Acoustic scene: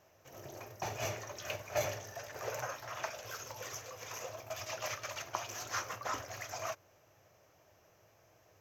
kitchen